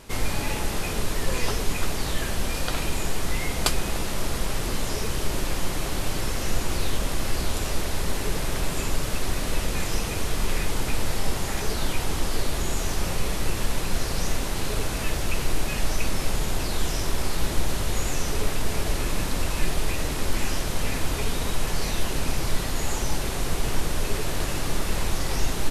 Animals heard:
Andean Motmot